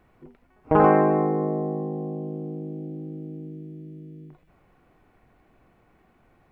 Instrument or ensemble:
electric guitar